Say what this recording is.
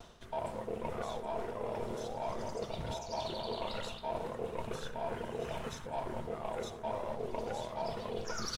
Vocal Experiment & Bird Sounds #1
Two rather strange tracks featuring looped and modified vocals (mine) and bird sounds. All sounds recorded and processed by myself.
sounds, creepy, strange, experimental, drone, abstract, bird, ambient, effect, vocal, weird